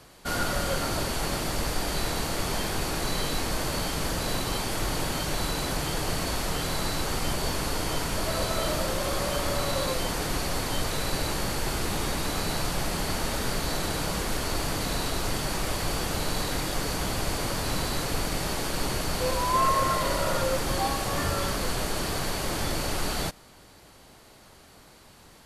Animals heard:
Common Potoo